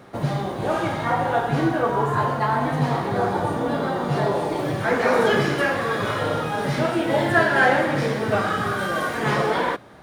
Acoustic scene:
crowded indoor